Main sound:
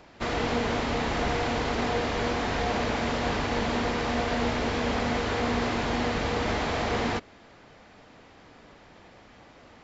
fan